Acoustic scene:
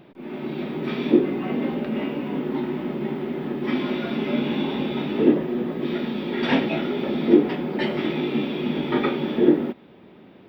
subway